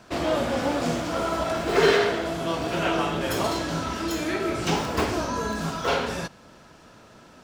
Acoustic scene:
cafe